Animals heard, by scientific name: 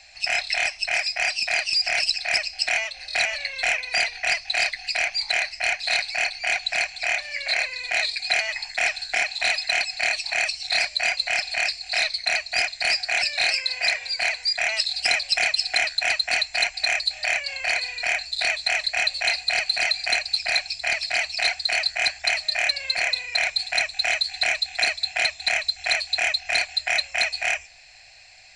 Dendropsophus minutus, Dendropsophus nanus, Physalaemus albonotatus, Scinax fuscovarius